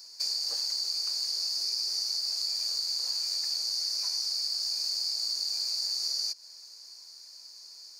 Recorded in the month of November in East India Village